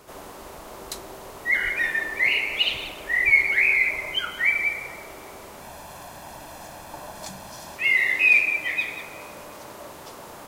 Blackbird Sweden short
A blackbird singing at night. Short version. Recorded in Sweden during springtime.
bird, song, koltrast